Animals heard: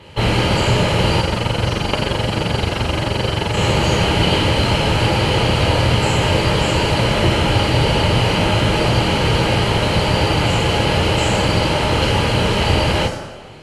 Rufous-capped Warbler